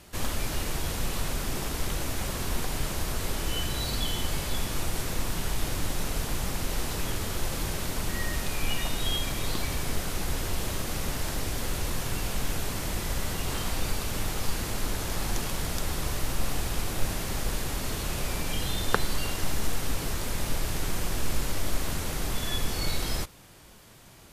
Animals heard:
Hermit Thrush